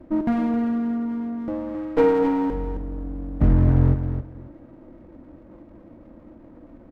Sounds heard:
piano, keyboard (musical), musical instrument, music